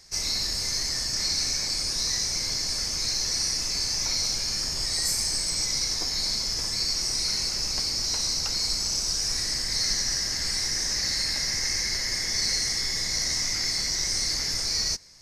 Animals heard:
Cinnamon-throated Woodcreeper, Long-billed Woodcreeper, Plain-winged Antshrike